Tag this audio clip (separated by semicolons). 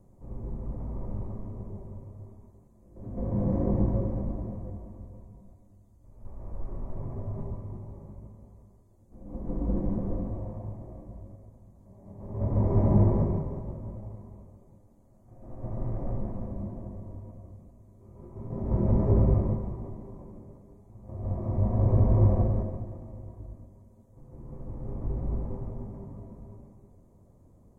Atmosphere; Freaky; Horror; Scary; Terror